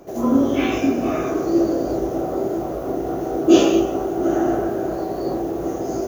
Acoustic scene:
elevator